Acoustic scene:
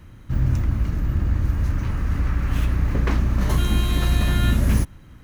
bus